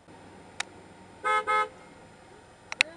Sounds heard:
vehicle horn and car horn and honking, car, motor vehicle (road), vehicle, alarm